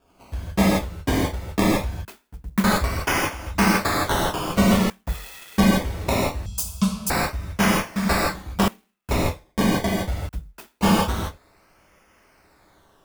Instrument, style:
drum kit, rock